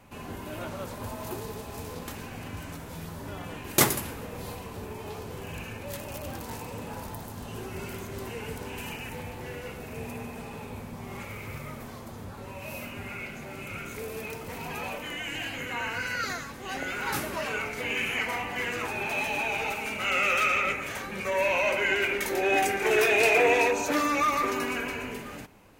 Rice pie machine. Opera music. People talking. Music in the background.
20120212